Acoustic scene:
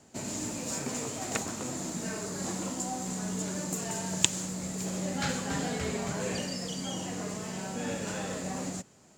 cafe